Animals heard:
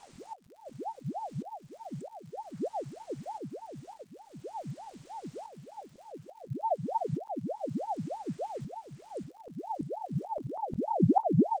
Band-rumped Storm-Petrel